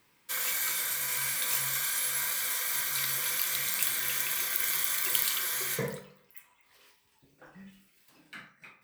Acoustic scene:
restroom